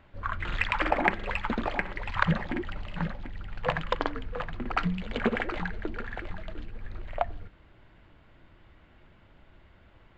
WATER DRIPPING ECHO LOW PITCHED COMPRESSED SLOWED
water dripping is a low pitch version with echo compressed in Audacity.
cave, water, erie, creepy, dripping